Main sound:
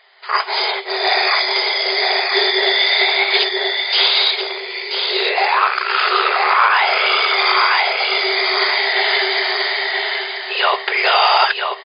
laughter